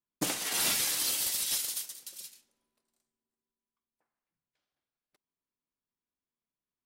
Windows being broken with vaitous objects. Also includes scratching.
breaking-glass, break, window